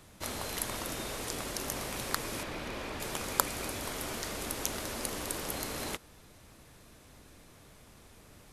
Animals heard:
White-breasted Nuthatch